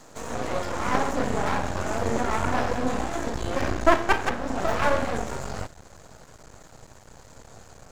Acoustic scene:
crowded indoor